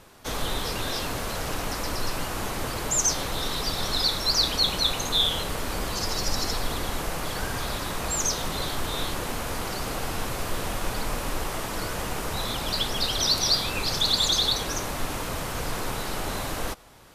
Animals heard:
Dusky Flycatcher, Green-tailed Towhee, Mountain Chickadee, Mountain Quail